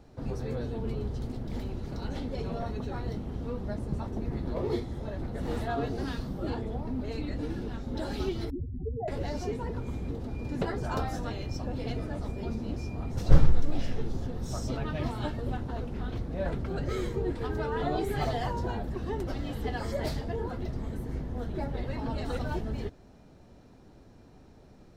On a train line to Wollongong Station, Illawarra Coast, NSW, Australia, 17 June 2017.
cabin, electric-train, passenger, rail, railway, train, transport, travel